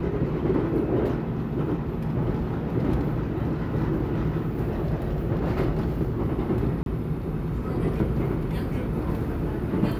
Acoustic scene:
subway